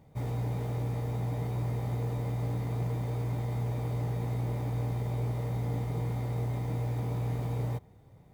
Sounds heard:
engine